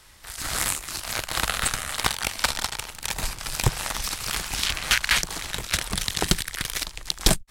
Sound of ripping flesh, made from squishing cabbage and melon.